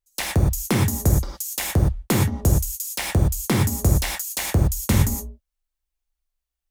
Wheaky 2 - 86BPM
A wheaky drum loop perfect for modern zouk music. Made with FL Studio (86 BPM).